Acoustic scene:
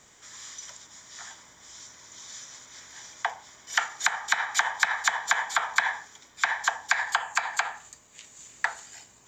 kitchen